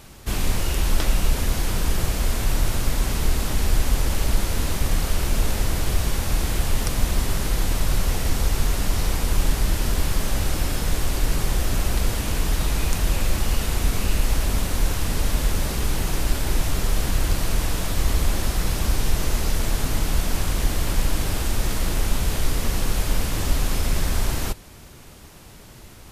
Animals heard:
Black-throated Green Warbler, Scarlet Tanager